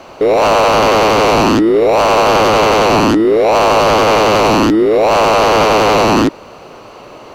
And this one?
quantum radio snap005
Experimental QM synthesis resulting sound.
drone, experimental, sci-fi